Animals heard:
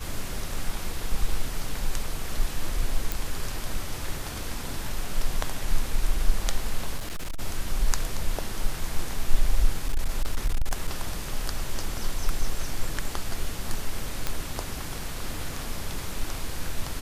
Blackburnian Warbler